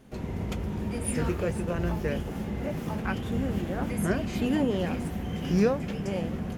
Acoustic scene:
subway